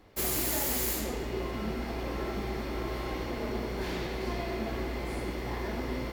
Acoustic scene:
subway station